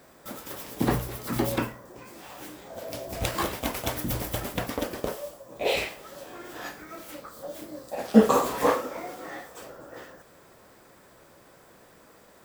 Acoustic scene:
restroom